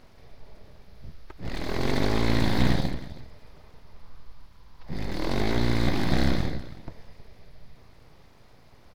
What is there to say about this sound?
Schnarchen - Mann
real snoring of a man